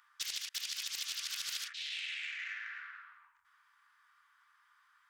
IDM Click 2
Glitch Clicks..... No?
glitch, 999-bpm, melody, cinema, soundscape, idm